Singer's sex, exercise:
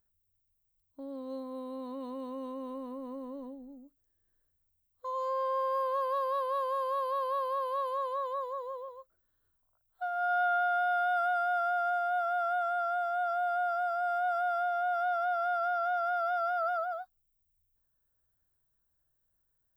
female, long tones